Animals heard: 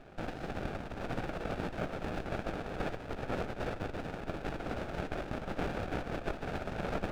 Hermit Thrush, Red-eyed Vireo